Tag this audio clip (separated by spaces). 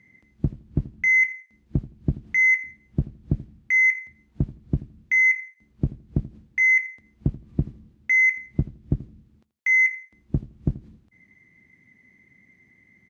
cardiac cardiac-arrest dead death dying ecg ekg failure heart heartbeat horror illness medicine poison shock sickness sudden-death